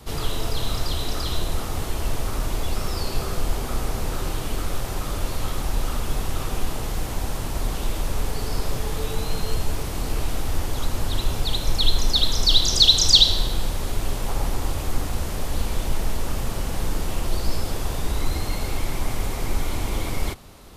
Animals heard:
Eastern Wood pewee, Northern Flicker, Ovenbird